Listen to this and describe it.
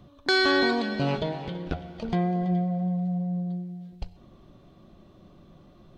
guitar.coda06
a short coda played with Ibanez electric guitar, processed through Korg AX30G multieffect (clean)